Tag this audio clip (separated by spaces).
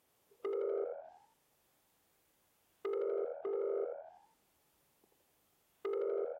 phone ringing